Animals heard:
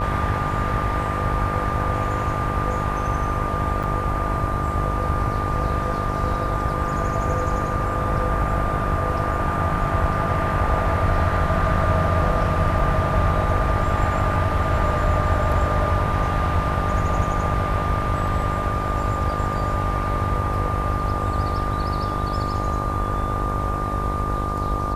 Black-capped Chickadee, Common Yellowthroat, unidentified bird